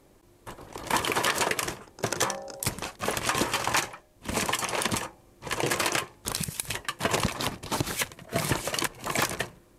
Rummaging in a drawer
A sound effect of rummaging around a drawer
rummaging, drawer, searching, rummage